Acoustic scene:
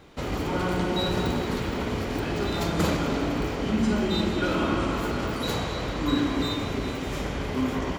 subway station